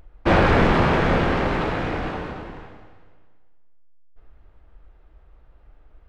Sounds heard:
thunder, thunderstorm